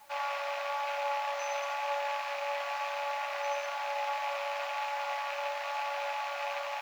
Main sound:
fan